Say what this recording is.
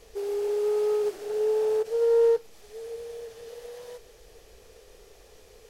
These are songs played on the steamboat Natchez's calliope.